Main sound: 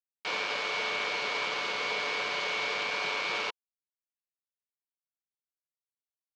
pump